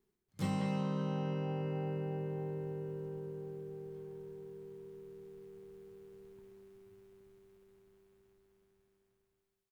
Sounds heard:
acoustic guitar, guitar, plucked string instrument, musical instrument, music